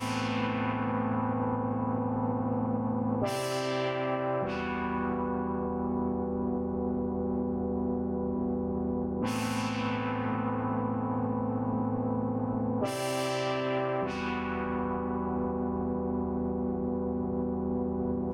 synth organ2
organ synth line-
synth, organ, techno, house, pad, electro